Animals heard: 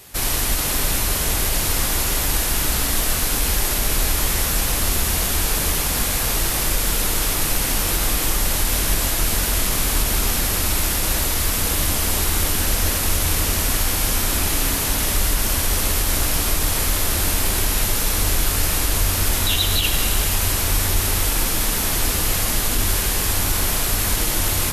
Eurasian Skylark